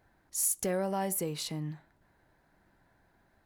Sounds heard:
female speech and woman speaking, speech, human voice